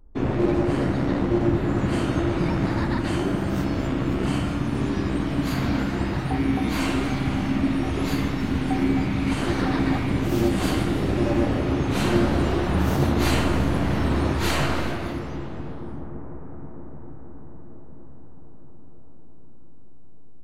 Decayed Breath
Sound design for short film on decay theme. Dark synth/laughs/breaths.
breath, Dark-synth, laughs